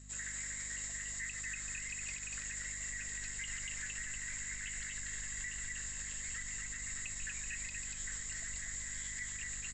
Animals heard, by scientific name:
Boana bischoffi, Elachistocleis bicolor, Scinax perereca, Sphaenorhynchus surdus